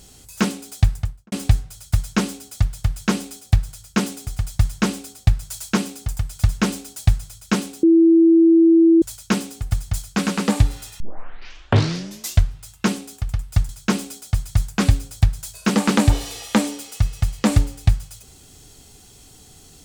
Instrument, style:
drum kit, rock